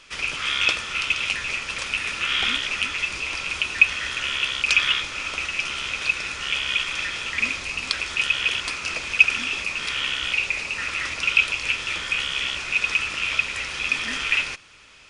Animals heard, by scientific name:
Leptodactylus latrans, Scinax perereca, Sphaenorhynchus surdus